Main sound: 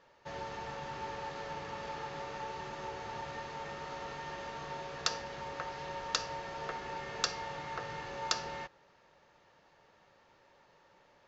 valve